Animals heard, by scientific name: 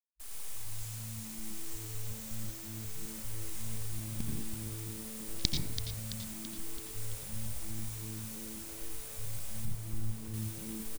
Tettigonia viridissima